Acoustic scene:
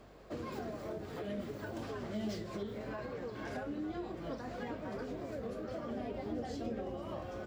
park